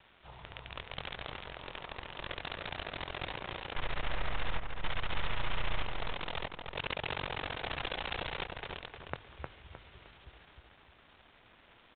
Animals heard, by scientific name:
Tettigonia viridissima